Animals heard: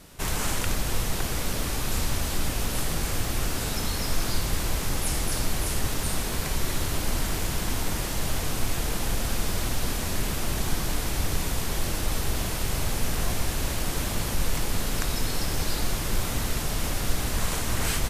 Yellow-rumped Warbler